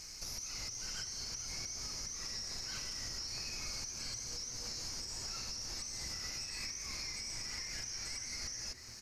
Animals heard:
Dusky-throated Antshrike, Gray-fronted Dove, Hauxwell's Thrush, Paradise Tanager, Red-bellied Macaw